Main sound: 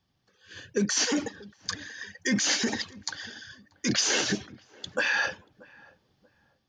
sneeze